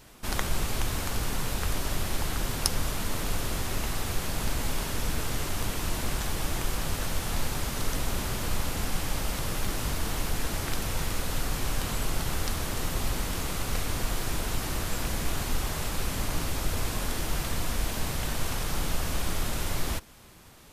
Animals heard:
Golden-crowned Kinglet